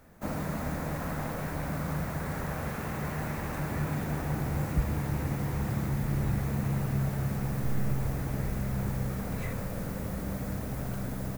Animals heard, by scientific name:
Poecilimon luschani